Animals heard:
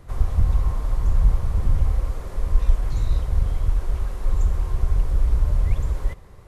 Northern Cardinal